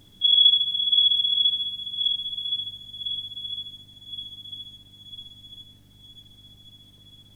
Tibetan bell bought from Horniman Museum, London and recorded in my garage, Forest Hill, London or was it the loft? ice resonance